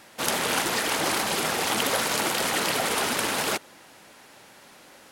River Rapid Vinstrommen 4
Recording of Vinstrommen in the river Voxnan in Sweden with very high water level.
Equipment used: Zoom H4, internal mice.
Date: 15/08/2015
Location: Vinstrommen, Voxnan, Sweden